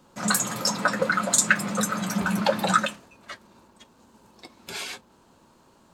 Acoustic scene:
kitchen